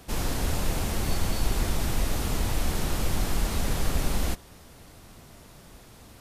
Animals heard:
Black-throated Green Warbler